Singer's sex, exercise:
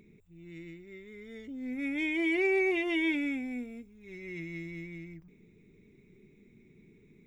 male, scales